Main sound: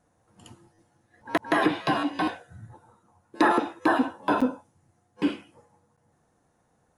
cough